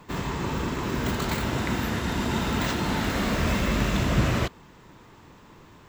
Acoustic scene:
residential area